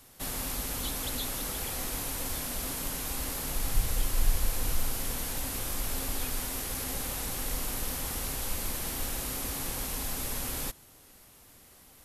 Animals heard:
House Finch